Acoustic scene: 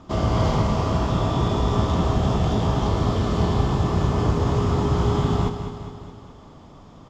park